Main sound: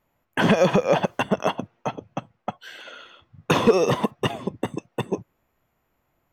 cough